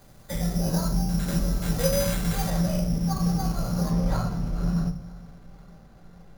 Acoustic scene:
elevator